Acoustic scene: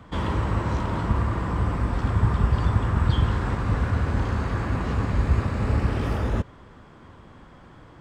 residential area